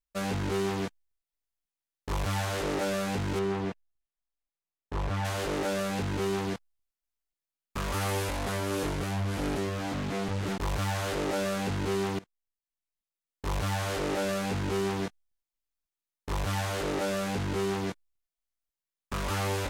Ani MooG Synthy 169
Synthline created with the AniMoog Anisotropic Synth
Drum-and-Bass, Dubstep, Electro